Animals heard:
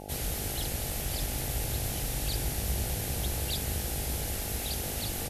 House Finch